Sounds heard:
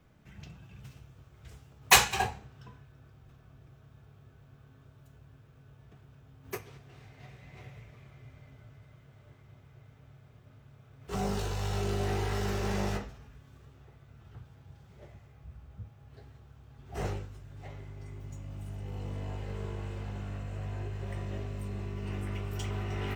coffee machine, cutlery dishes